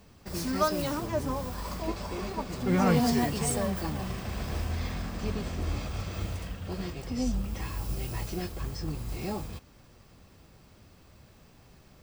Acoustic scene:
car